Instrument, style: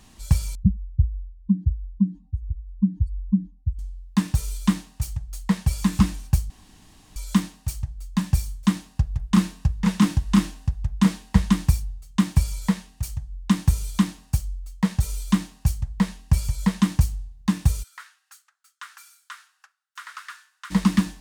drum kit, afrobeat